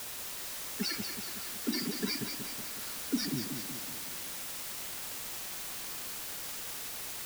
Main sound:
cough